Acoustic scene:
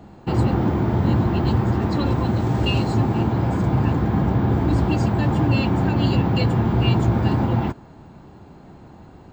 car